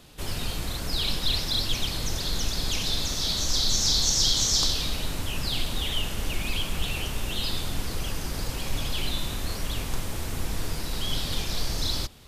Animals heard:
Mourning Warbler, Ovenbird, Red-eyed Vireo, Scarlet Tanager